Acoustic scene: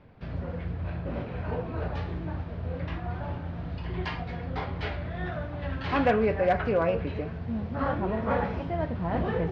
restaurant